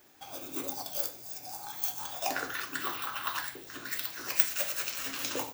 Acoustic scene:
restroom